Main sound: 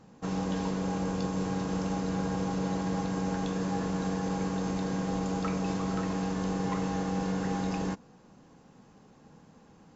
pump